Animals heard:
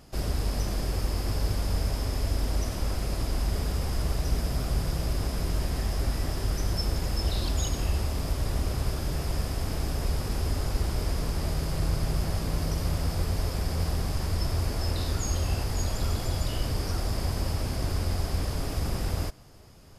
American Robin, Song Sparrow